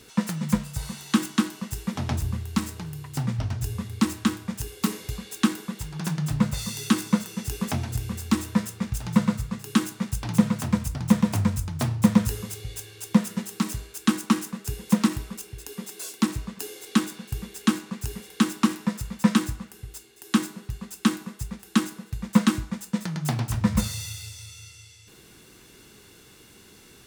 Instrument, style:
drum kit, latin